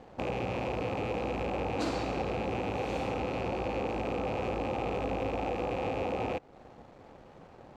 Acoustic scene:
subway station